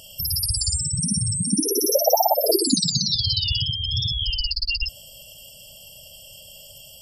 Percussive rhythm elements created with image synth and graphic patterns.
element, image, radio, shortwave, soundscape, synth